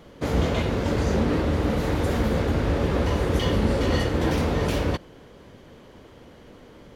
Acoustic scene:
restaurant